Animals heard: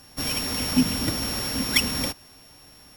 Slate-colored Boubou